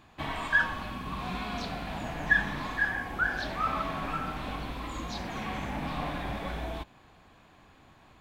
Flock of sheep being moved
A stereo field-recording of a small flock of Welsh Mountain sheep being moved from one field to another along a lane. A Border Collie sheepdog is told off by the farmer while another tethered dog goes mental at being left out of the action. Zoom H2 front on-board mics.
barking, birds, collie, dog, dogs, farmer, field-recording, lambs, moving, sheep, sheepdog, shepherd, shouting, stereo, welsh-mountain-sheep, whistling, xy